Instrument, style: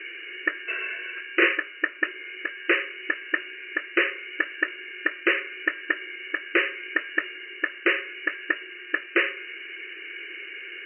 drum kit, rock